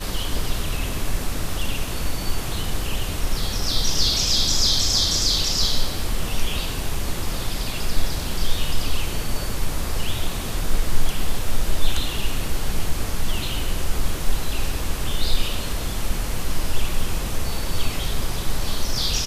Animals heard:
Black-throated Green Warbler, Ovenbird, Red-eyed Vireo